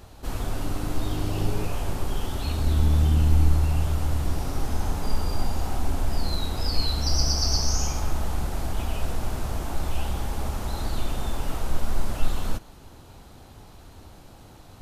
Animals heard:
Black-throated Blue Warbler, Black-throated Green Warbler, Eastern Wood pewee, Red-eyed Vireo, Scarlet Tanager